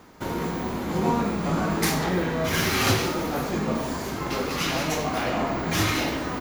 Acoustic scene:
crowded indoor